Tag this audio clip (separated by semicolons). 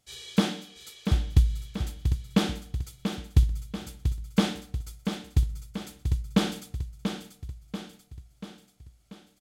drumloop; 120bpm; KORG; drums; korgGadget